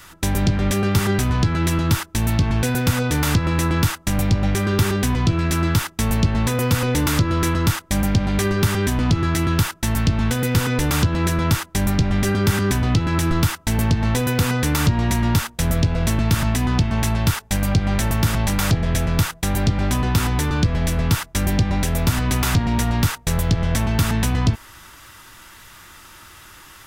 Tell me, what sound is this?
ElectroHouse Cheesy
Electrohouse track. Bit cheesy.
cheesy, bassline, electro-house, electro, bass, electrohouse, house, loop, electronic, synthline, beat, synth, drums